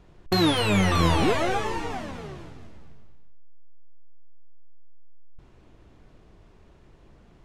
Generic unspecific arftificial space sound effect that can be used in games for beaming something
beam, effect, game, jingle, space